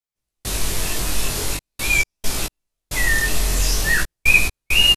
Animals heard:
Yellow-backed Oriole